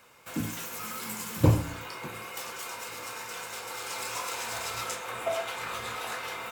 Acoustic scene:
restroom